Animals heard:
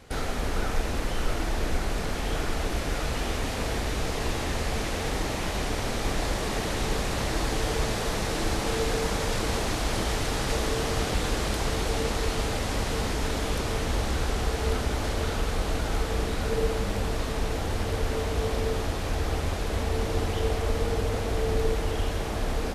American Crow, Red-eyed Vireo